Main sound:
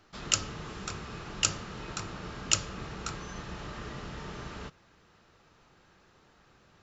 valve